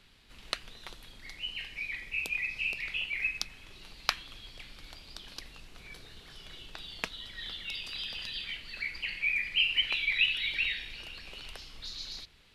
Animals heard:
Apapane, Hawaii Amakihi, Red-billed Leiothrix